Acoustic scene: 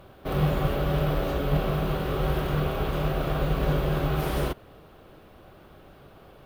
elevator